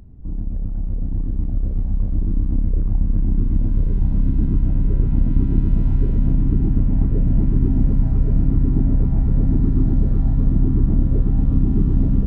Deep & dark drone. Created with 3 synths, layered sounds.